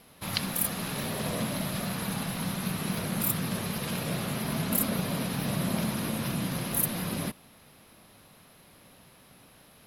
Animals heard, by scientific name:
Pholidoptera griseoaptera